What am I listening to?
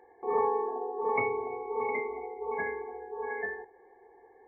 dist piano fragment 4
My Casio synth piano with distortion and echo applied. An excerpt from a longer recording.
distortion, piano